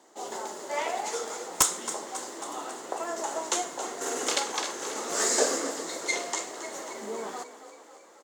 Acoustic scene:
cafe